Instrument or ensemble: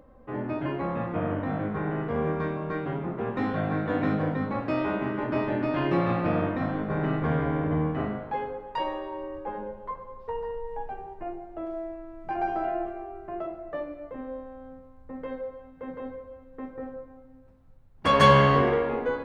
solo piano